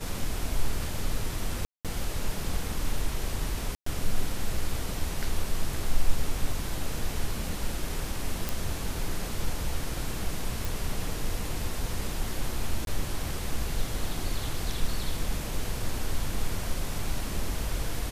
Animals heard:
Ovenbird